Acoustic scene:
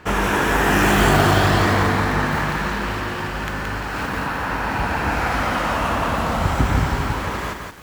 street